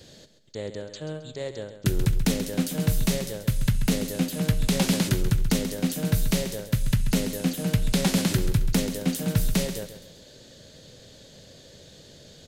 Robot Singing
loop, robot, robotics, ringing, machine, music